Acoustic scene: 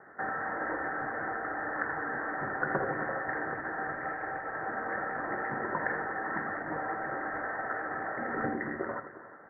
restroom